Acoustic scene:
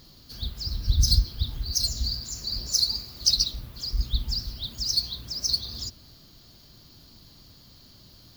park